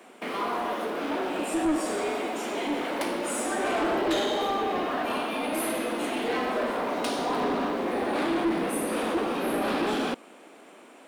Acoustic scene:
subway station